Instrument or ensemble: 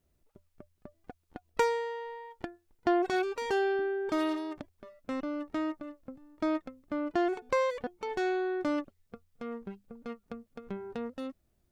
acoustic guitar